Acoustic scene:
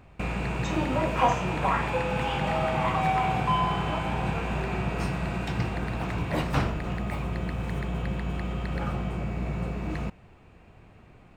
subway